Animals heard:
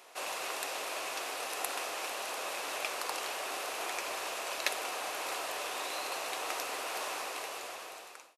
Eastern Wood-Pewee